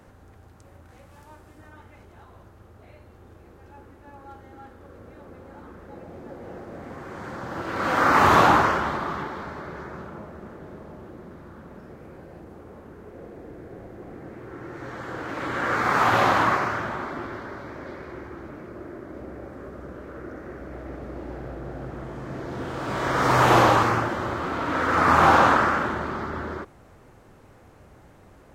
Several cars cross the highway at high speed
The recording was made very near of the highway. Several cars, motorcycles and trucks passing.
ambient, cars, field-recording, highway, speed